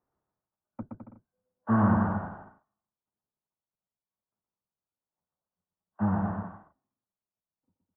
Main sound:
sigh